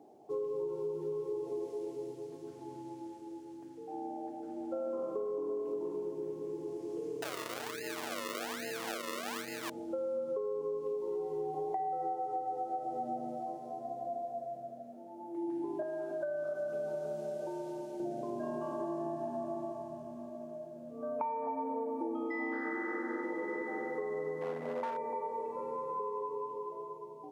Temple bowls 1
Temple bowls treated with various Max/Msp delay and harmonisers.
bowls, percussion